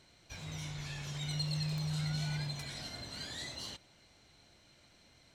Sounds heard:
crow, bird, wild animals, animal